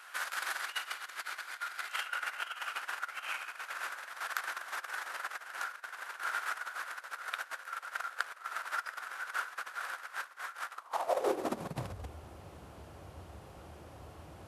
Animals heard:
Great Crested Flycatcher